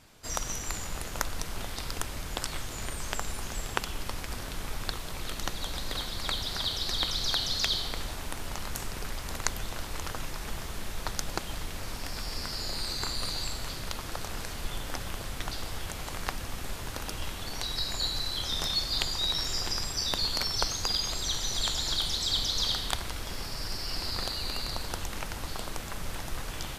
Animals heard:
Blackburnian Warbler, Ovenbird, Pine Warbler, Red-eyed Vireo, Winter Wren